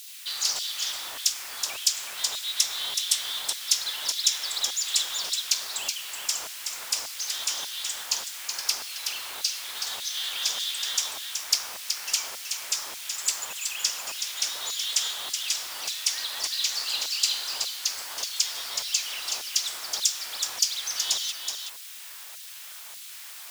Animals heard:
Black-capped Chickadee, Black-throated Blue Warbler, Ovenbird, Red-eyed Vireo